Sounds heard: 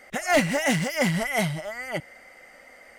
laughter, human voice